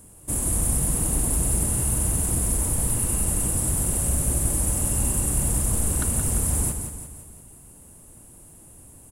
This sample was recorded at schafberg by vienna in the night.